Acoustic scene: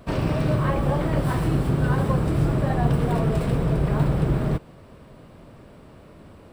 subway